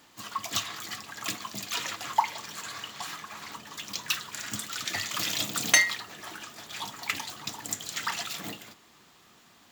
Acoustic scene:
kitchen